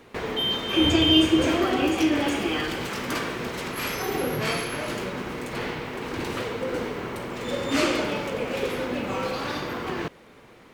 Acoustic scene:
subway station